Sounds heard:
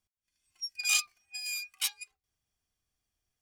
dishes and pots and pans, domestic sounds and home sounds